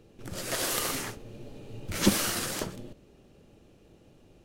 Sliding a plastic box across a surface